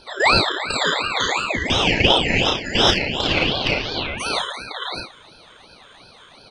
DISTOPIA LOOPZ 010 100 BPM
DISTOPIA LOOPZ PACK 01 is a loop pack. the tempo can be found in the name of the sample (80, 100 or 120) . Each sample was created using the microtonic VST drum synth with added effects: an amp simulator (included with Cubase 5) and Spectral Delay (from Native Instruments). Each loop has a long spectral delay tail and has quite some distortion. The length is an exact amount of measures, so the loops can be split in a simple way, e.g. by dividing them in 2 or 4 equal parts.
distortion, loop